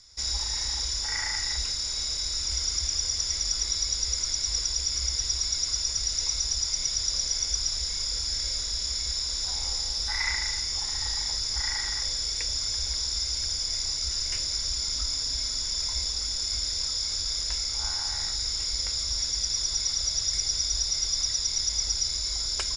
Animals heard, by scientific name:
Boana albopunctata